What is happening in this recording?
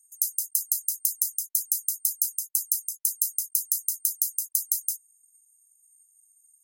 hi hat loop
hat, hi, loop